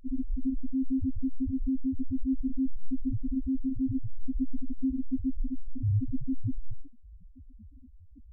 alien modulated voices and musical modulated voices in technical atmosphere
alien modulated voices and/or voice-music alien language in technical sounds environment
electronic algorithmic sonic objects
exomusicology, alien-voices, alien, exomusic